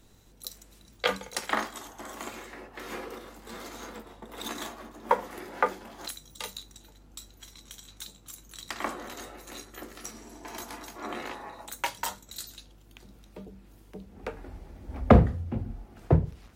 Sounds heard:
keychain, wardrobe drawer open close